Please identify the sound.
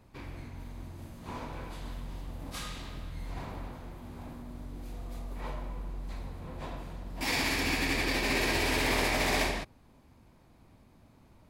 subway drilling
percussion drilling in a subway tunnel.
edirol R-1 built-in stereo mic
ambiance, field-recording, machines